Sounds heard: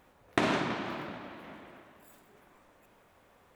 fireworks, explosion